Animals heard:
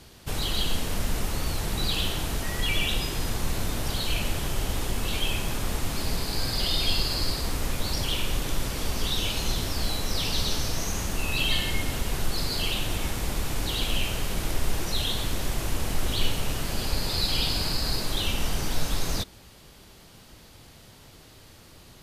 Black-throated Blue Warbler, Chestnut-sided Warbler, Eastern Wood pewee, Pine Warbler, Red-eyed Vireo, Wood Thrush